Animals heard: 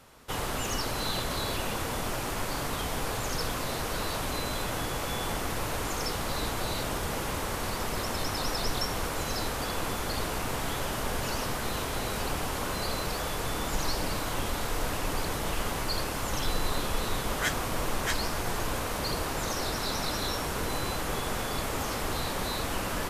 Common Raven, Dusky Flycatcher, MacGillivray's Warbler, Mountain Chickadee, Mountain Quail, Western Tanager